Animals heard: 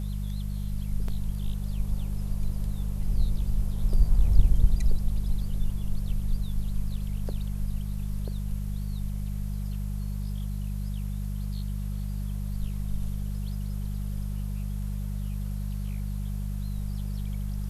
Eurasian Skylark, Hawaii Amakihi